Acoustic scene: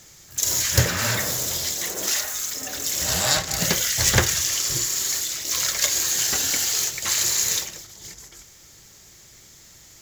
kitchen